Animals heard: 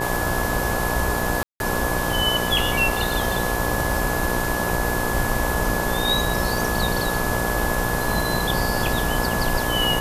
Hermit Thrush, White-crowned Sparrow